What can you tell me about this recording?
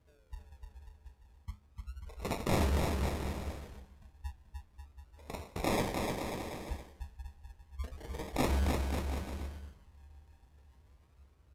Locking Door 2
Locking the door.
door, lock, locking, locking-door